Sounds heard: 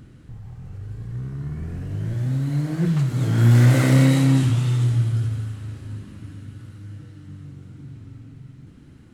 motorcycle, motor vehicle (road), vehicle